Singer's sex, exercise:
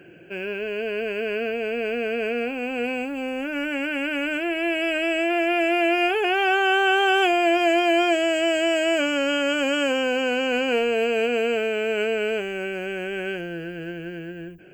male, scales